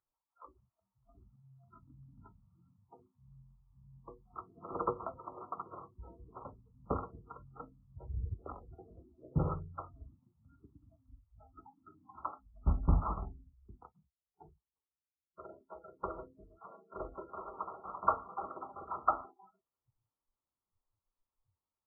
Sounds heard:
door open close, footsteps, keychain, light switch